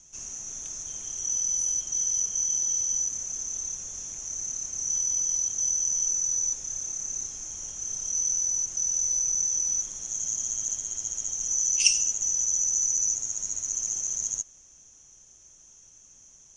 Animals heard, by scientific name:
Dendropsophus minutus